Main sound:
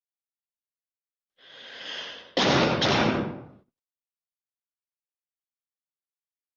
cough